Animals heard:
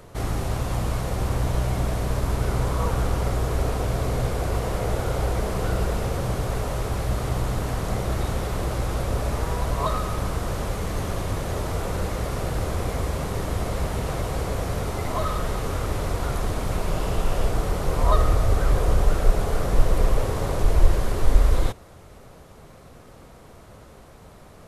American Crow, Canada Goose